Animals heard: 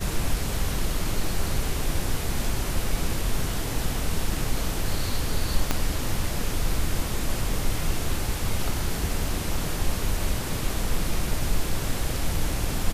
Black-throated Blue Warbler